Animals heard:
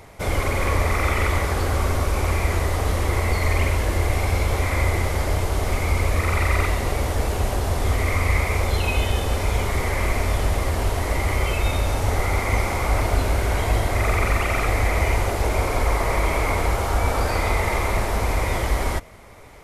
Wood Thrush